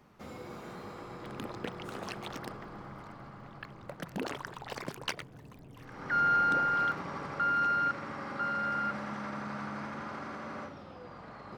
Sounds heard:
alarm